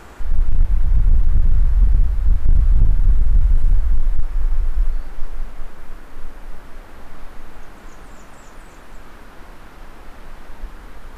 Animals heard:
Black-throated Green Warbler, Blackburnian Warbler